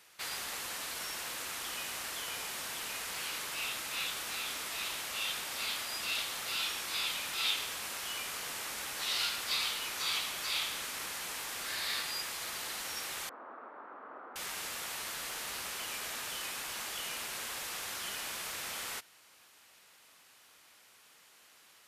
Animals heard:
American Robin, Steller's Jay, Townsend's Warbler